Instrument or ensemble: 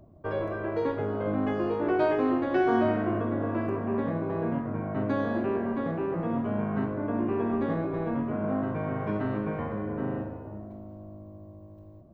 solo piano